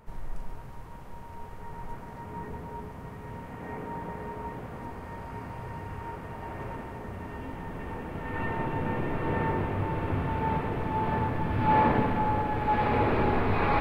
Boeing 777F takeoff
Boeing 777 freighter taking off; engine type is General Electric GE90.